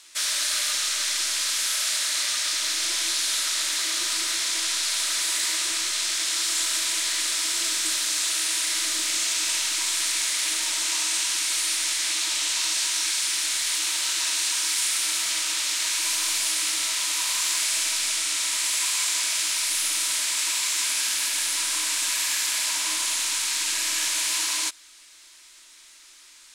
Space Drone 02
This sample is part of the "Space Drone 1" sample pack. 5 minutes of pure ambient space drone. Dense insects atmosphere in space.
ambient, space, drone, reaktor, soundscape